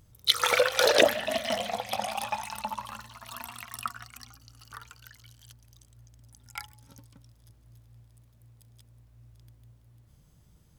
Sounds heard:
liquid